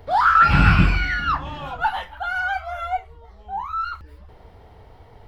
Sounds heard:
screaming, human voice